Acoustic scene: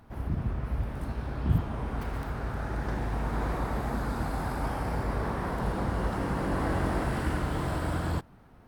residential area